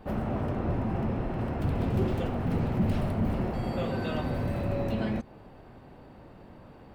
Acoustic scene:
bus